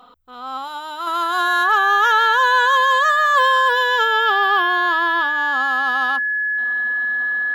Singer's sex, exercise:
female, scales